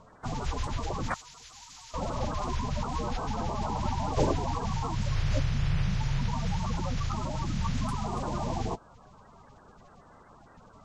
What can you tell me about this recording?
Gas Station Ambience
Atmospheric recording of a gas station in the city
gas-station, urban, cars, beep, gas, station, atmospheric, ambience, city, road